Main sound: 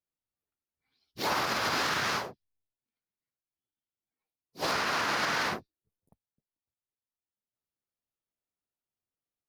sniff